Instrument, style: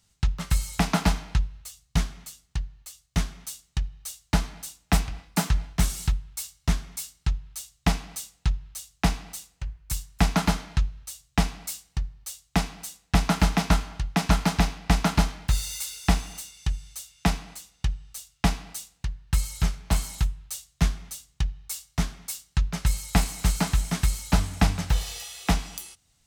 drum kit, rock